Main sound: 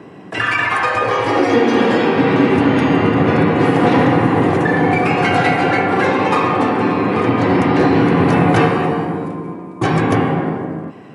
piano